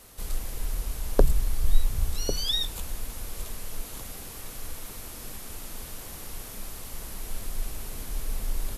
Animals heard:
Hawaii Amakihi